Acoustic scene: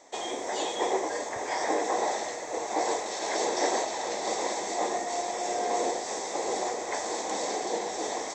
subway